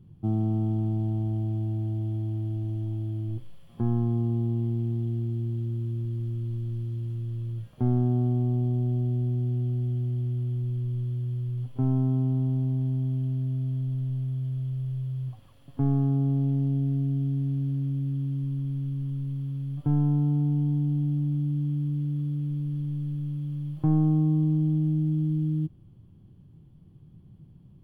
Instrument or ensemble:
electric guitar